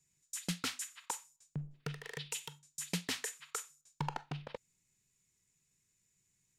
DM 98 808warped top
Vintage drum machine patterns